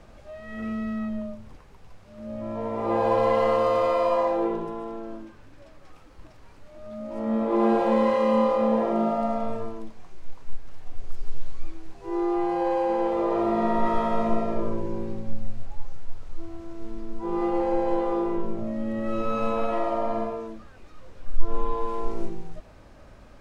Blackpool High Tide Organ
United-Kingdom, Liam-Curtin, Blackpool, England, Blackpool-High-Tide-Organ, Tide-Organ, UK